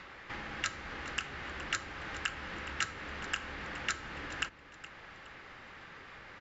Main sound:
valve